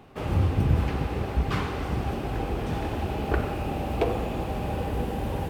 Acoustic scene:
subway station